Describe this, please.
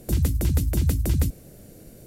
STEREO HORSE
fx, loop